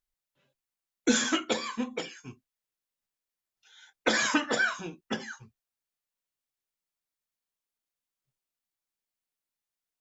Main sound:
cough